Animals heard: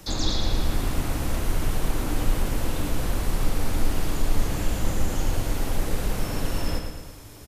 Black-throated Green Warbler, Northern Parula, Ovenbird